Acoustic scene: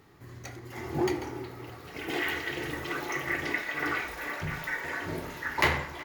restroom